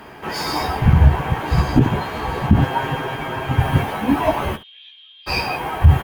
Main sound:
sigh